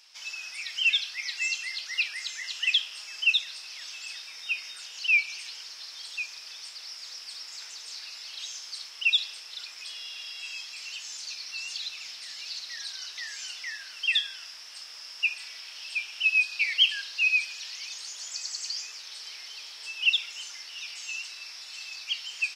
Forest Trees Leaves Nature Field-recording Wind Summer Day